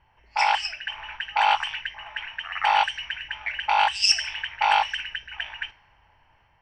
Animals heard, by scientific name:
Dendropsophus minutus, Leptodactylus podicipinus, Physalaemus cuvieri, Scinax fuscovarius